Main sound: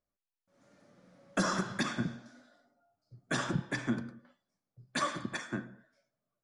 cough